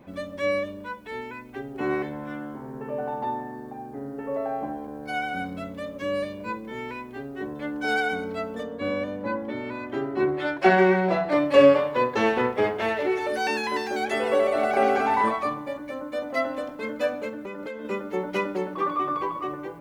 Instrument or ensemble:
accompanied violin